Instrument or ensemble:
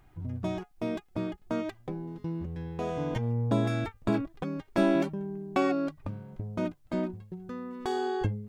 acoustic guitar